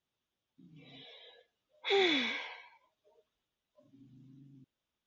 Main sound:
sigh